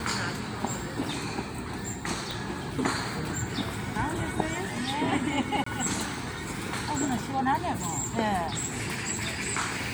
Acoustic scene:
park